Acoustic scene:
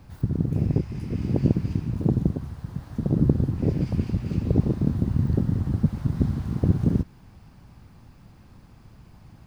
park